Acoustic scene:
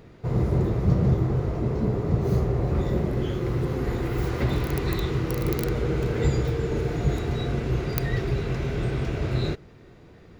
subway